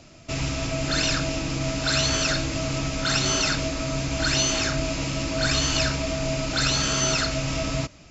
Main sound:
slide rail